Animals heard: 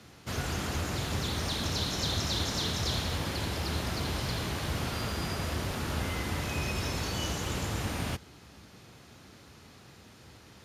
Black-throated Green Warbler, Blackburnian Warbler, Hermit Thrush, Ovenbird